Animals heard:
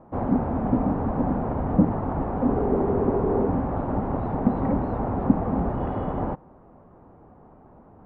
Eastern Violet-backed Sunbird